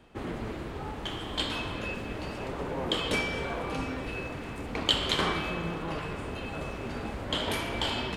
conference hall 3
Atmosphere in the hall of Novosibirsk Expo Center. IT conference Codefest-2013. Laugh. Russian speech. Steps. The clicking of heels.
Recorded 31-03-2013.
XY-stereo.
Tascam DR-40, deadcat
IT, Russian-speech, ambiance, ambience, ambient, atmo, atmosphere, background, background-sound, click, conference, hall, heels, laugh, noise, people, peoples, soundscape, steps